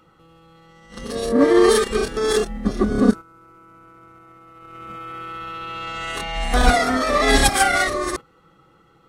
tk 11 mic scrape 3rvrslo
A heavily processed sound of a mic scraping on guitar strings.
electronic, guitar, music, processed